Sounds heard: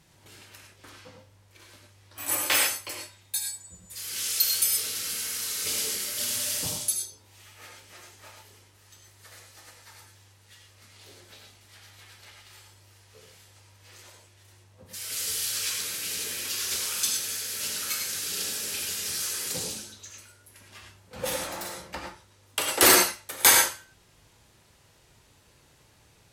cutlery dishes, footsteps, running water, wardrobe drawer open close